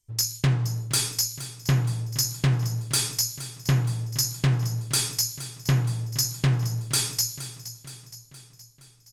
Rhythm loop made with Music Mania.
beat, drums, loop, music, rhythm